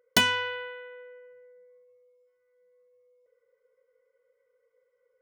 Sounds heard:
acoustic guitar, guitar, plucked string instrument, musical instrument, music